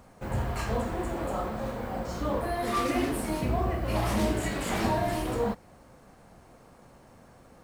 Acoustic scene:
cafe